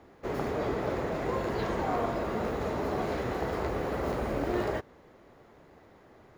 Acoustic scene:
crowded indoor